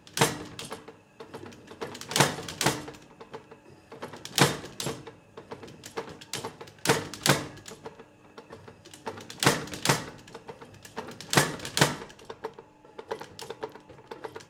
Spring hammer ntg3
Using a spring hammer in a smithy.
industrial, mechanical, hammer, spring, ntg3, R, metal, de, r26, Roland